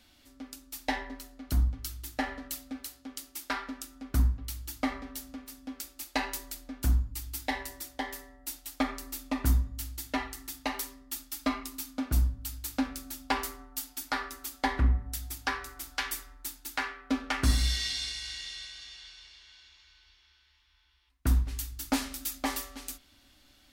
Hip Hop Kit beats
Some shuffle hip hip hop drum beats I played on my Gretsch Catalina Jazz kit. Mapex Fastback 12" snare drum. Added some oomph to the kick. Some fills in the end.
effects, hip, loop, shuffle, drums, hop, improvised, beats, funky